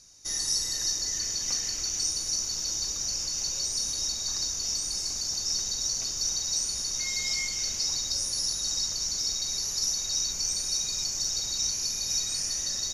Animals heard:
Buff-breasted Wren, Goeldi's Antbird, Gray-fronted Dove, Paradise Tanager, Ringed Woodpecker